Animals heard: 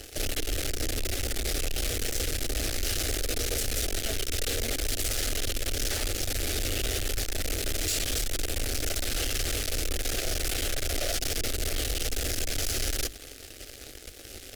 Red-eyed Vireo